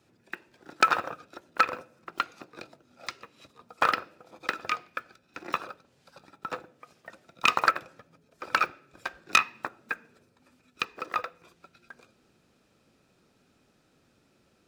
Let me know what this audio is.
Wooden Blocks
There were loose wooden floorboards so I wondered what sound they would make when banged together
Recorded on the Zoom H6